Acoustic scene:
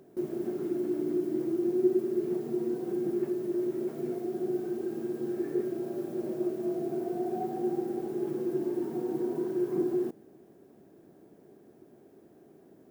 subway